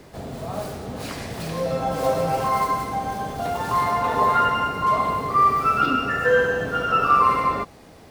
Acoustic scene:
subway station